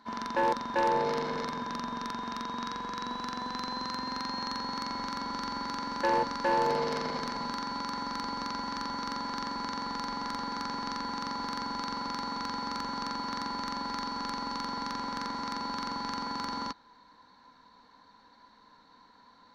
Small lumps of sounds that can be used for composing...anything